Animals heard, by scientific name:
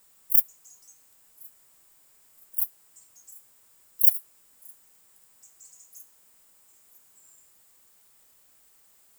Pholidoptera griseoaptera